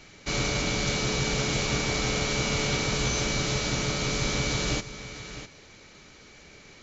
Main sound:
pump